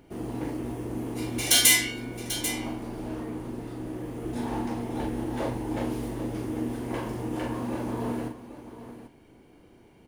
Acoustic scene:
cafe